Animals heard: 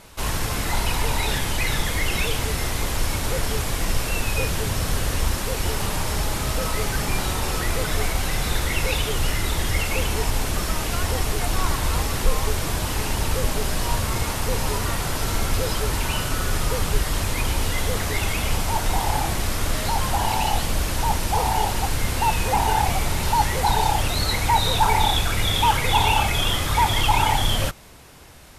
Red-eyed Dove, Ring-necked Dove, White-browed Robin-Chat